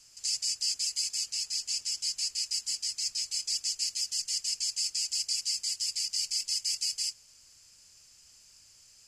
Cicada on tree, recorded in Corsica
insects, animals